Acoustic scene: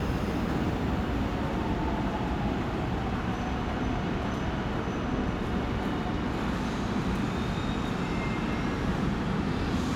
subway station